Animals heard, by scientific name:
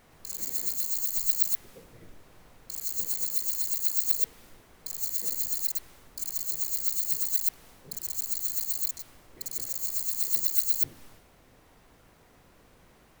Parnassiana coracis